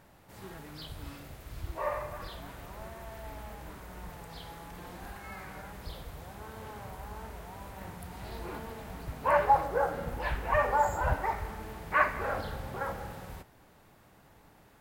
2015 Vanzone ChurchBells and Garden Ambience Dogs Barking
Vanzone, atmosphere, bark, bells, church, dog, field, field-recording, italy, mountains, recording, ringing, village